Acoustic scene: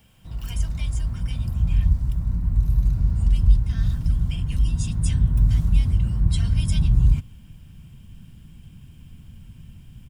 car